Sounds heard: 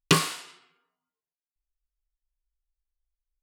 snare drum, drum, percussion, musical instrument, music